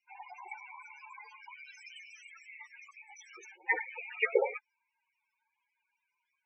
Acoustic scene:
kitchen